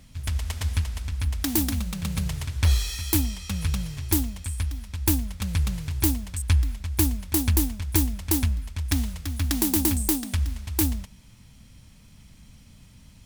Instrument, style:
drum kit, rock